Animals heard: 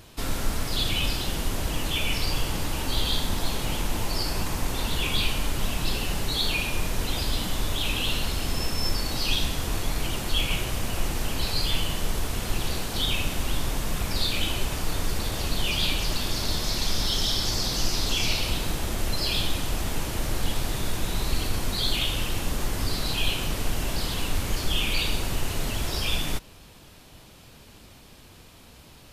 Black-throated Blue Warbler, Black-throated Green Warbler, Ovenbird, Red-eyed Vireo